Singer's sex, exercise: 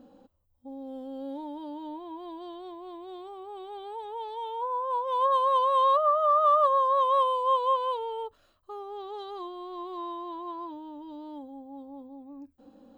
female, scales